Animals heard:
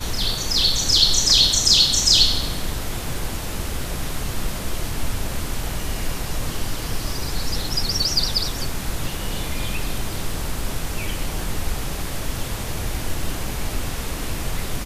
Chestnut-sided Warbler, Ovenbird, Wood Thrush